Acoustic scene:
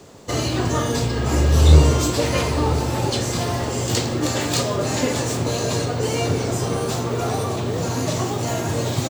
restaurant